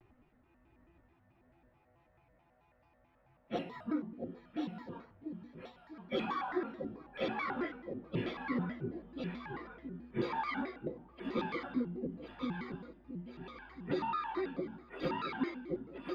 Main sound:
sigh